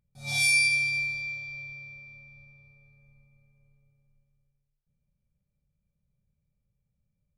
Bowed Mini China 01
Cymbal recorded with Rode NT 5 Mics in the Studio. Editing with REAPER.
beat, bell, bowed, china, crash, cymbal, cymbals, drum, drums, groove, hit, meinl, metal, one-shot, paiste, percussion, ride, sabian, sample, sound, special, splash, zildjian